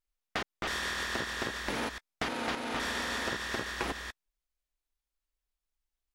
113 beat sperm innit
113 beats per minute... uhh. another remix of samples by kat.
loop, drumloop, glitch, know, dont, noise, bpm, thing, 113, circuit-bent